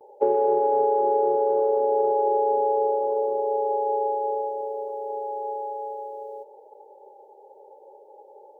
Ambient118BPM
rhodes, ambient